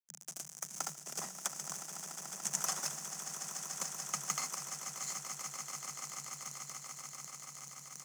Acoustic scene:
kitchen